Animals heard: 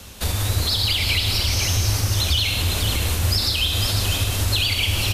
Black-throated Green Warbler, Eastern Wood pewee, Red-eyed Vireo